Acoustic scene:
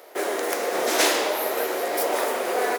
subway station